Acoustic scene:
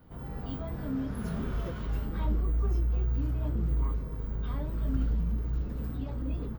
bus